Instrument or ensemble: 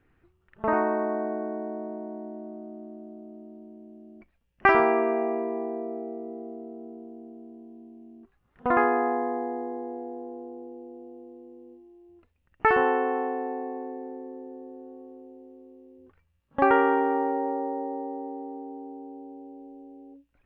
electric guitar